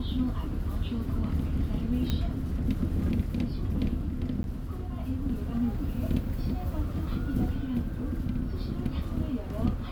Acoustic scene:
bus